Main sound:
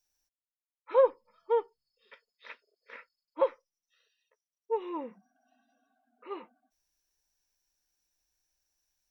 sniff